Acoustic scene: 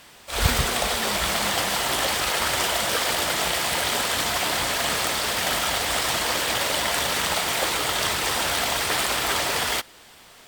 park